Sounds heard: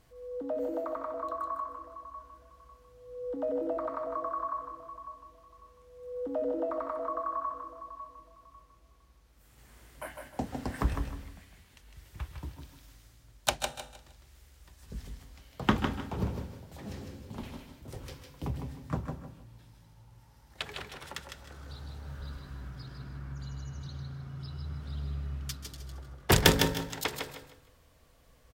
footsteps, light switch, phone ringing, window open close